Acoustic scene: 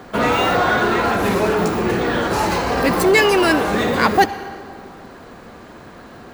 crowded indoor